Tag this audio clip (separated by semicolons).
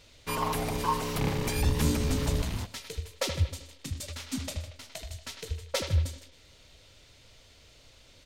ambeint; soundscape; experimental